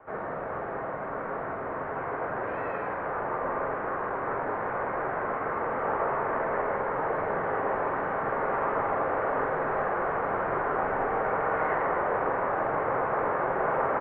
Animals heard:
Gray Catbird